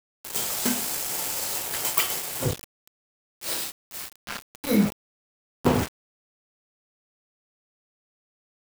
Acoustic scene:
restroom